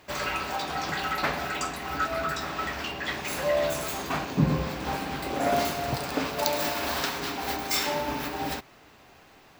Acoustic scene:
restroom